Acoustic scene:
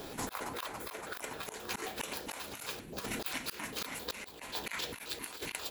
restroom